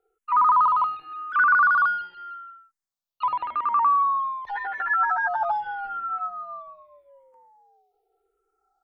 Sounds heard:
ringtone, telephone, alarm